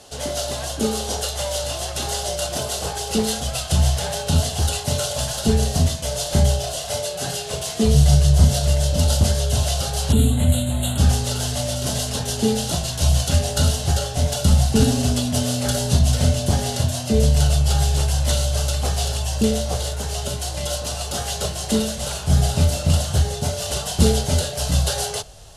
Bali Cremation Ceremony - Prelude
Recorded here is the prelude music for the cremation, or Ngaben ceremony taking place in Ubud Bali, Indonesia.
The gamelan musicians are heard playing at the temple as the elaborate coffin is prepared just prior to the procession to the cremation site where it will be burned.
Sony PCM-D50
Buddha, indonesia, ubud, gamelan, burn, pyre, field-recording